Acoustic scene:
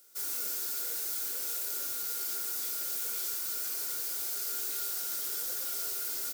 restroom